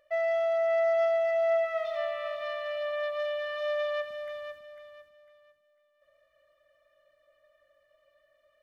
Short Irish Whistle Sound